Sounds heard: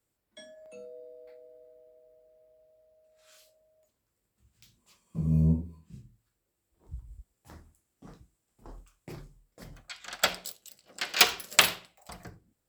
bell ringing, door open close, footsteps, keychain